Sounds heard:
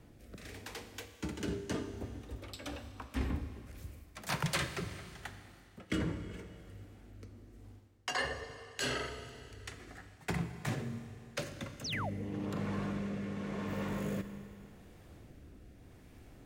cutlery dishes, microwave